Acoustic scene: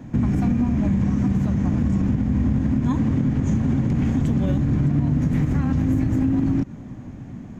bus